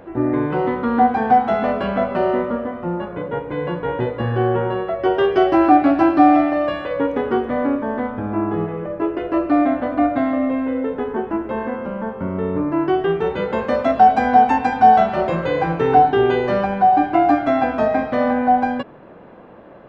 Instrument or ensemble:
solo piano